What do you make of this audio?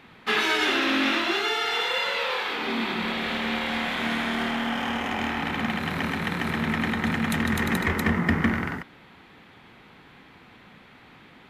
Door of our toilet are really squeaky, recorded at my house in Slovakia